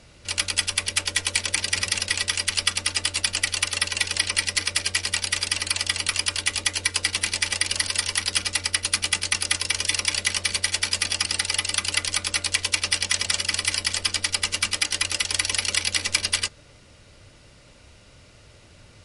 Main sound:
washing machine